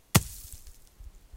rcok falls 01
falling rock hits the ground
hit, rock